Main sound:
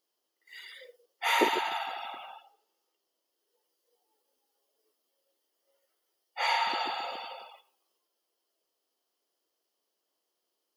sigh